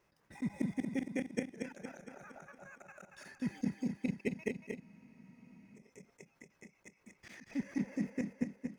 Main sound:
laughter